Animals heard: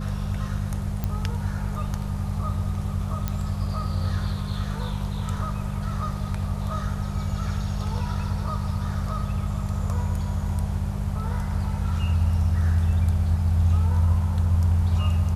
American Crow, Canada Goose, Common Grackle, Red-winged Blackbird, Swamp Sparrow